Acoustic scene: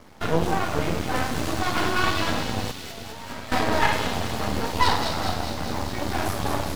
cafe